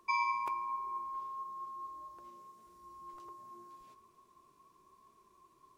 Small Brass Bell
An old brass mortar that belonged to my grandmother in Romania, hit with a metallic hammer.
bell, small, brass